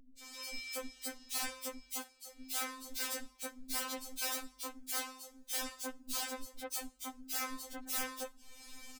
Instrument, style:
drum kit, rock